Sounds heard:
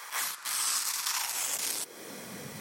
tearing